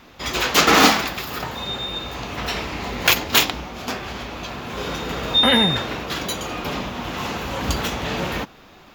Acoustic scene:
restaurant